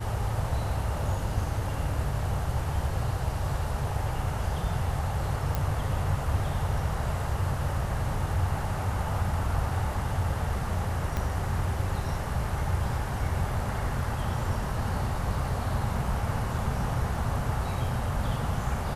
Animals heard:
Gray Catbird